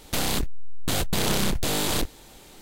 120 Dertill n Amp Synth 02
bit, crushed, digital, dirty, synth